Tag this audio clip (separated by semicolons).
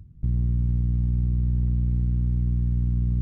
Free; Noise; Fan